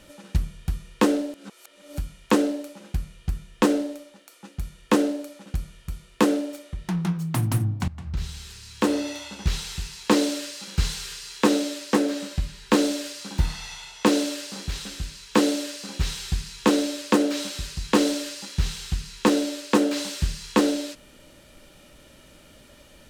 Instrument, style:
drum kit, funk